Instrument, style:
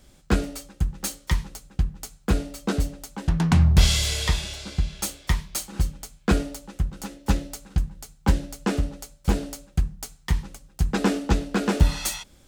drum kit, dance